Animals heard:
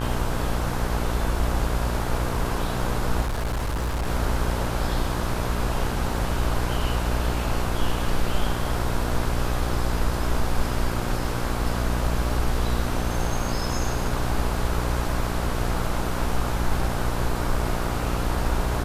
Black-throated Green Warbler, Red-eyed Vireo, Scarlet Tanager